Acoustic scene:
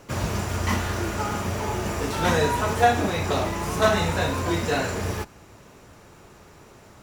cafe